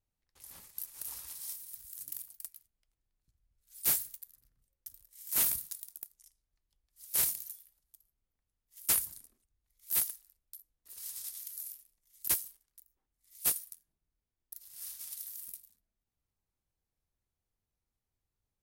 Dropping some seashells into a plastic bag. Recorded in a small room using Zoom's H1
plastic-bag, sea-shell, Foley